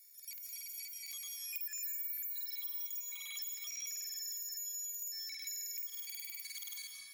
Glitchy Computer (Loop) made with VCV Rack. Blip-Blop.
Gears: Reaper and VCV Rack